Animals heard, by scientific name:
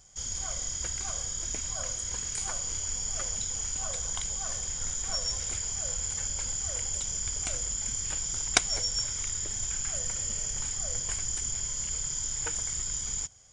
Physalaemus cuvieri